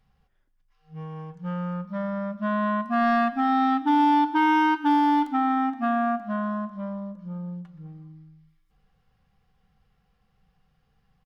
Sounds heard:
wind instrument and woodwind instrument, musical instrument, music